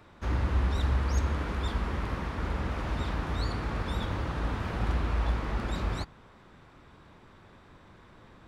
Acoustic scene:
park